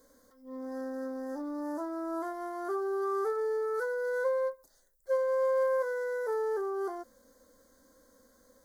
Flute - C major - legato-bad-tempo
Part of the Good-sounds dataset of monophonic instrumental sounds.
instrument::flute
note::C
good-sounds-id::7017
mode::major
Intentionally played as an example of legato-bad-tempo
Cmajor, good-sounds, neumann-U87, scale